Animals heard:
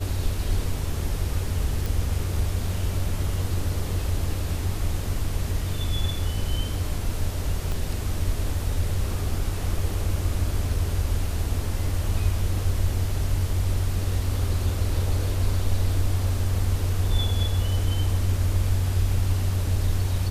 Black-capped Chickadee, Ovenbird